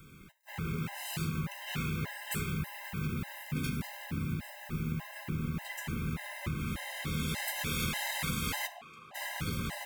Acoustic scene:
bus